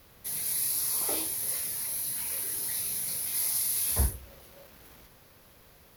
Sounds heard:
running water